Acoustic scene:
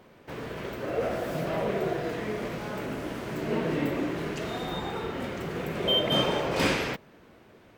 subway station